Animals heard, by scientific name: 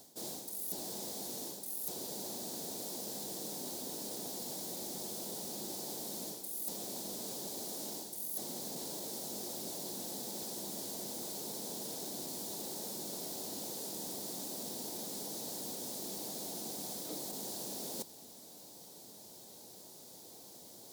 Rhacocleis germanica